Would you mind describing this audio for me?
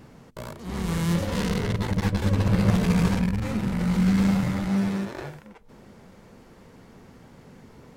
je rubberman
Sound of rubber stretching, created from multi-tracked balloons being rubbed
balloon, stretch